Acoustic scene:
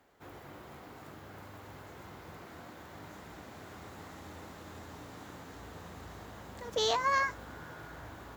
residential area